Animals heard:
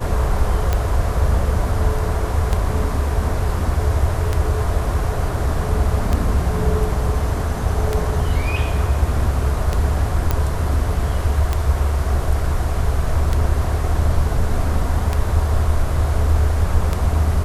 Great Crested Flycatcher